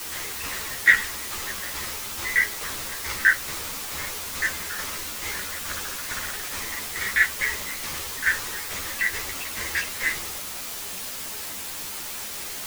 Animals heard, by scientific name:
Boana bischoffi